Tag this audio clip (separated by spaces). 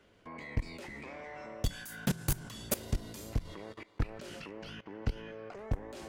140 Backing Bass BPM Drums Guitar Jazz Loop Music Synth